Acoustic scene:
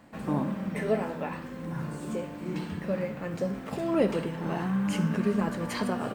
crowded indoor